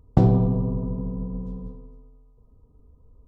Metal Soft Impulse
Custom made metal percussion gentle beater recroded with high end preamps and contact mic
beater, close, hit, metal, metallic, percussion, soft